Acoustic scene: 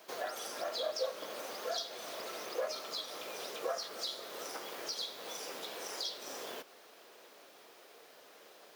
park